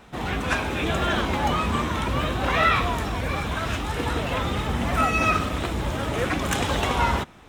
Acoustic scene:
park